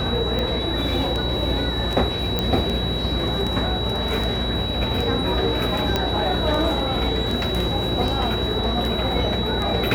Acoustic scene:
crowded indoor